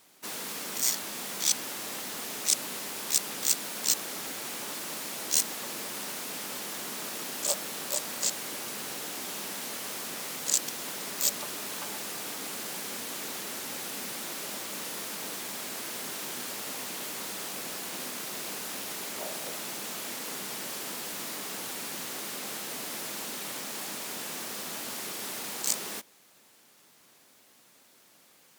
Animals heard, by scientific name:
Gomphocerippus rufus